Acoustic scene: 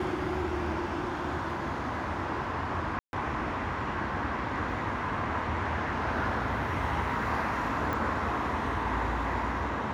street